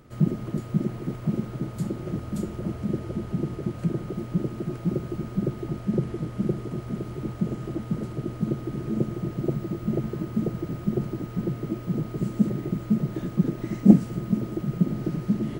Sounds leading up to the birth of a baby recorded with DS-40.